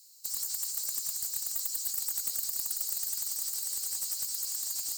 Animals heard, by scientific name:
Saga hellenica